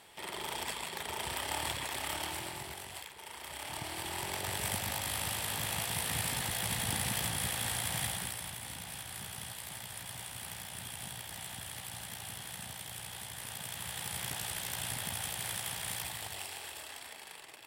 Engine Rev
A very cool revving sound that could be a car, a machine, a chainsaw, or whatever your heart wants it to be!
rev, cool, electric, revving, vehichle, motor, car